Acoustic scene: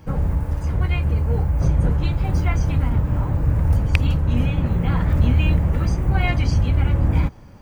bus